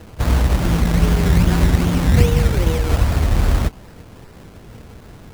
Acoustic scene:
street